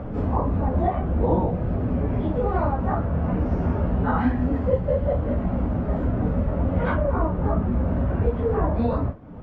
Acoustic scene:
restaurant